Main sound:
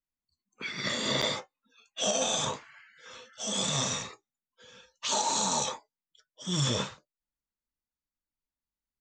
throat clearing